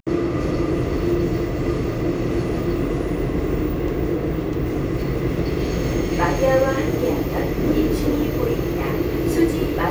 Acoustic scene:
subway